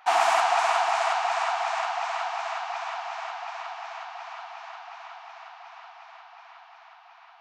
Spacey Trip
Sound, Soundscape, Synth